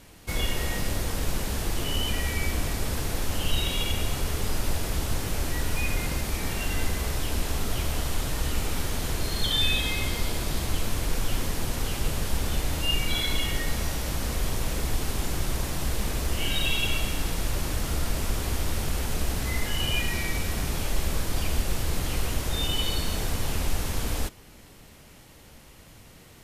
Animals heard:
Northern Cardinal, Wood Thrush